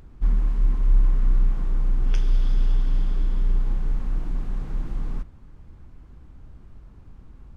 Next to my house you'll find a distribution centre of the dutch mail (TPG-Post). A truck is loaded and leaving there. This happens several times during weeknights. I am sleeping on the third floor where I switched on my Edirol-R09 when I went to bed.
street-noise, field-recording, human, breath, nature, body, street, noise, household, bed, engine, traffic